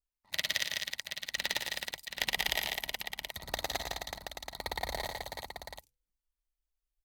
Drilling Bursts
Five bursts of some sort of drilling mechanism. Made from a clockwork device touching the shotgun mic and running at a fast speed
mechanism, fast, motor, gun, electric, machine, noise, robotic, robot, machinegun, machinery, drilling, sci-fi, clockwork, clock, bursts, factory, mechanical, industrial